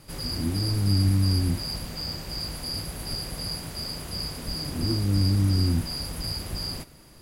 snore snoring night ambient crickets bugs white noise
ambient, bugs, crickets, night, noise, snore, snoring, white